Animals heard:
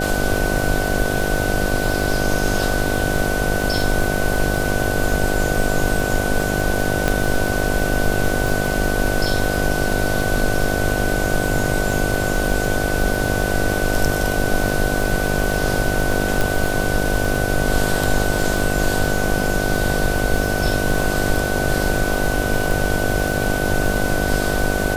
Blackburnian Warbler, Hairy Woodpecker, Northern Parula